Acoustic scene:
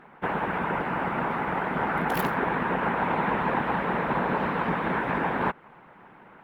street